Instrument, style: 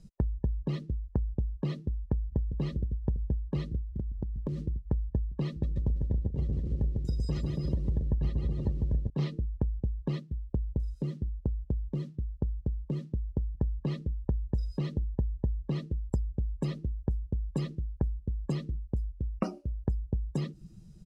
drum kit, rock